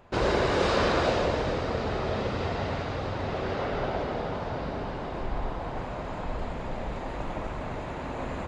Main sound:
airplane